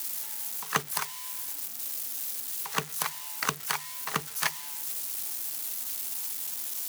es-stamp
self inking stamp